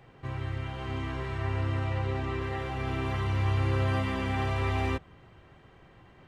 Slow build with mild horror string section. cinematic build